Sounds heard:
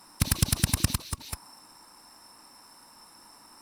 drill, power tool, tools